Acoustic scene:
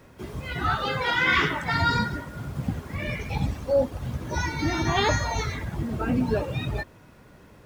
residential area